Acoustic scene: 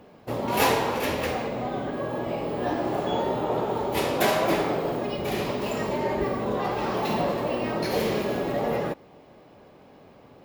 cafe